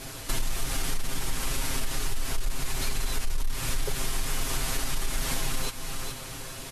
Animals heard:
Warbling White-eye